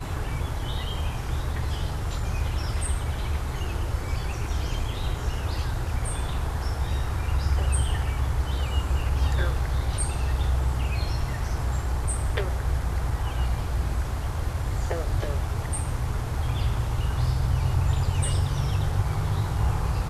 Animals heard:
Song Sparrow, unidentified bird